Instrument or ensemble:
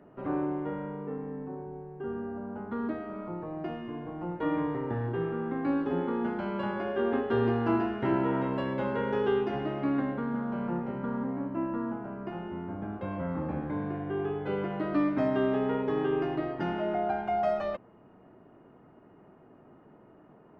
solo piano